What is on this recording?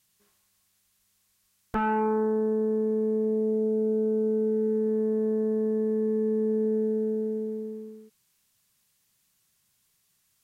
Analog Koto 1 Stereo C2-C6
Stereo analog koto notes from C2 to C6 recorded with analog synthesizer. Suited for QuickSampler.